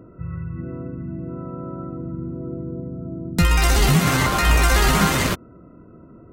cr8zy synth arpz
arp, arpeggios, electro, electronic, loop, psychedelic, synth, synthesizer